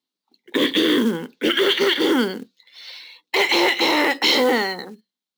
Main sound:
throat clearing